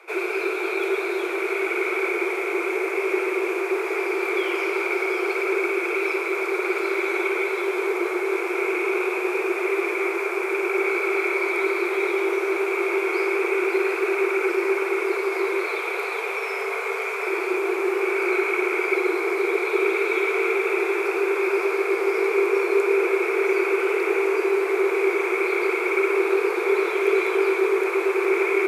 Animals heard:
Veery